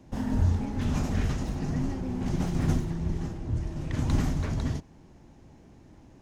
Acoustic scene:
bus